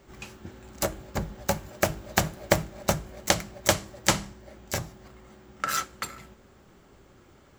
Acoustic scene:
kitchen